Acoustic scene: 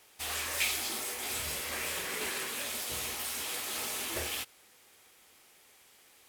restroom